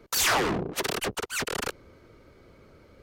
an angry synthesized dog and cat going at it.
TwEak the Mods
leftfield, alesis, small, synth, electro, micron, bass, thumb, beats, idm